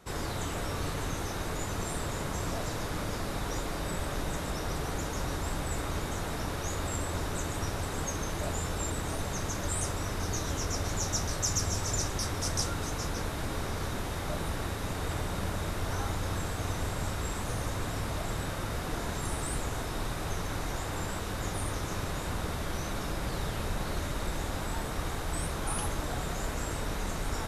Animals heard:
Steely-vented Hummingbird, unidentified bird